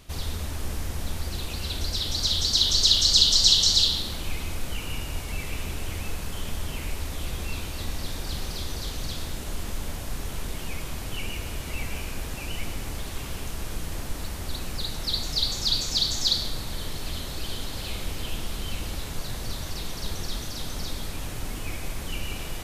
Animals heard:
American Robin, Ovenbird, Scarlet Tanager